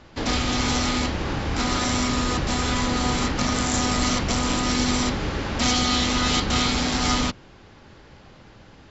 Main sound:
slide rail